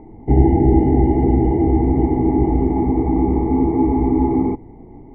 Spooky Ambiance #1
I recorded me just saying 'OOOOOOOOOO' using Audacity, with effect from Sound Blaster Z's Voice FX.
Useful for Spooky places.
spooky, ambiance, haunted, horror